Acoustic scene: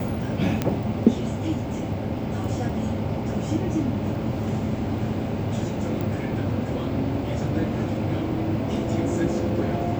bus